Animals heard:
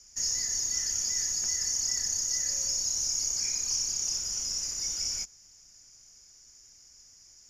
Black-faced Antthrush, Buff-breasted Wren, Goeldi's Antbird, Gray-fronted Dove, Little Woodpecker, Rufous-fronted Antthrush